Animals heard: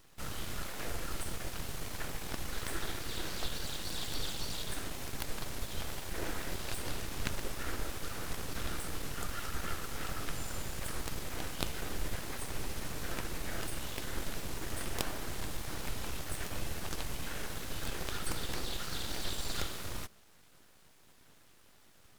American Crow, Blue-headed Vireo, Ovenbird, Red-breasted Nuthatch, Red-winged Blackbird